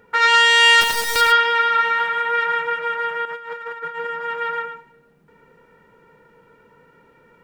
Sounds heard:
trumpet, brass instrument, musical instrument, music